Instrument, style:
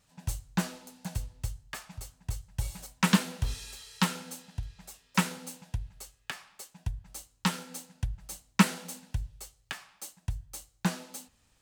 drum kit, soul